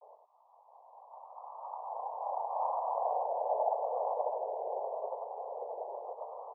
Lunar Downlifter FX 4
For house, electro, trance and many many more!